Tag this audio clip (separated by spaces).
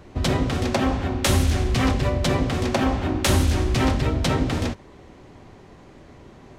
movie dramatic suspense increasing cinematic symphony string drama strings orchestral film